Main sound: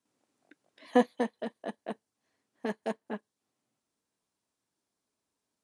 laughter